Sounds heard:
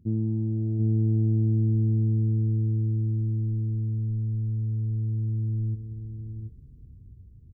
bass guitar, guitar, plucked string instrument, musical instrument, music